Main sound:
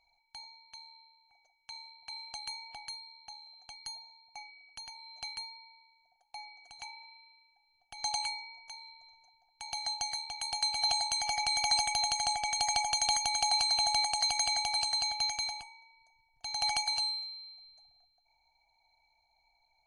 cowbell